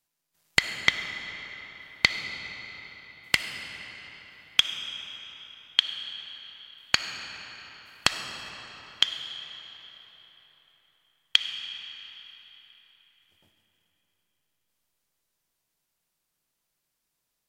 Various knock with 2 pieces of wood. Suitable for minimal percussion. One knock needs to be isolated.
dry, minimal, percussion, wood